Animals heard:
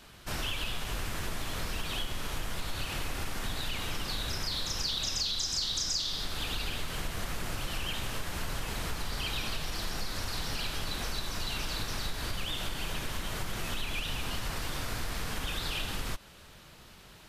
Ovenbird, Red-eyed Vireo